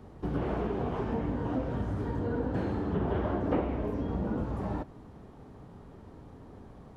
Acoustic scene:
cafe